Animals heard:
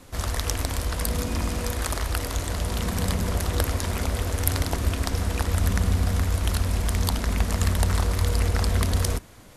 Blue Jay